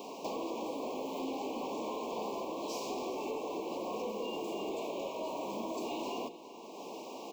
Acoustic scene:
crowded indoor